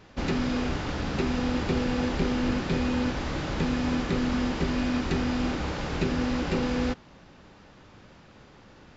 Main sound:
slide rail